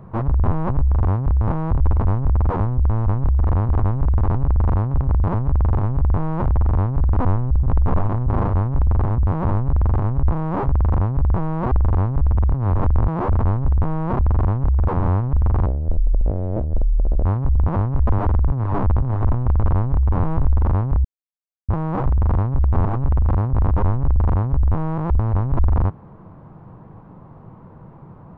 Kamioooka Modular Insanity 1
For those of us without the money and/or the space to have a modular synth, Kamioooka is one of the free VST alternatives.
The modules are fairly simple, the onboard effects are basic. The modules you get are a multimode analogue-style oscillator, ADSR envelope, LFO, multimode filter, Voltage controlled amplifier, sequencer and a utilities module.
Surprisingly, the amount of combinations, internal modulation and madness that can be generated is still insane!
Here is a little modular synth doodling dedicated to my friend gis_sweden.
Only one sine oscillator, feedding back (and syncinc) with itself, along with some filter and LFO modules.